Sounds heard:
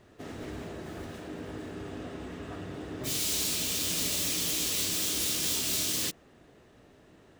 running water